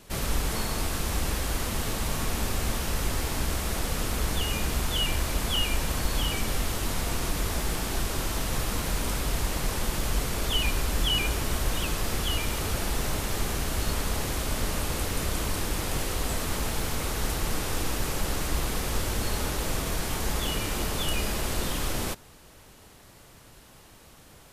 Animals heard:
American Robin